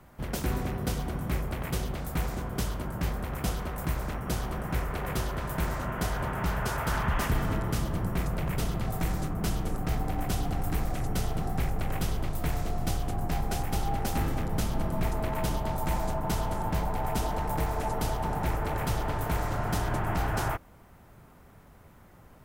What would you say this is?
Action music loop with dark ambient drones
An old unfinished loop I made in FL Studio (version 6 at the time I believe). It contains some dark ambient drones in the second half that adds a bit of mysteriousness to it.
action, ambient, chase, dark, drone, ethereal, loop, music, mysterious, tension